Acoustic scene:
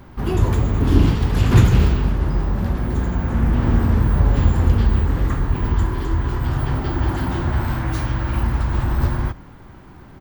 bus